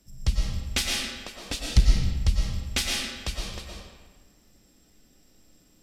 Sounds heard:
tambourine, drum, drum kit, percussion, musical instrument, music